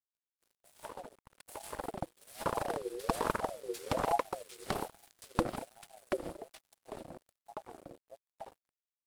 footsteps in snow 3
footsteps, steps, winter